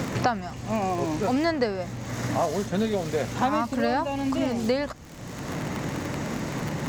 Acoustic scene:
crowded indoor